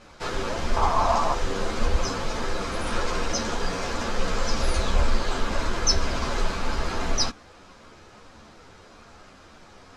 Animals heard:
unidentified bird